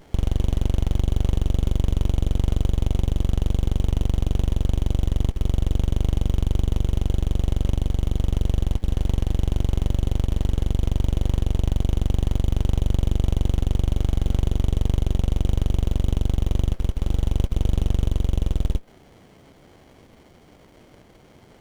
Strong cricket call in foreground, dogs barking in the distance. Sennheiser MKH60 + MKH30 into Shure FP24 preamp, Edirol R09 recorder
cricket, south-spain, nature, spring, field-recording, night, insects